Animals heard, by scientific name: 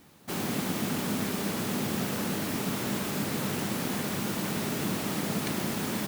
Isophya clara